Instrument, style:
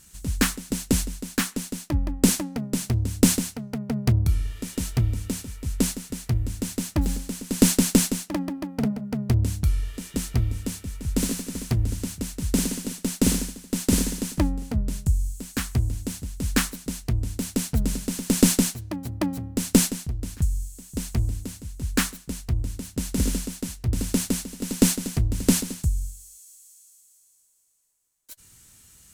drum kit, latin